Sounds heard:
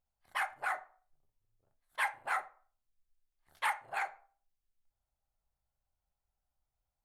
bark, dog, domestic animals and pets, animal